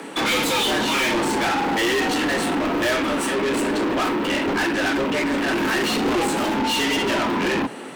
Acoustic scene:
bus